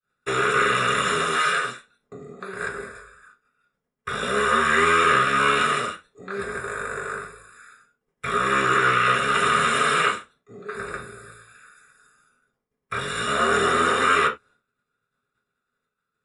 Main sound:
snoring